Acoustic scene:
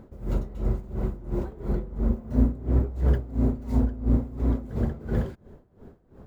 bus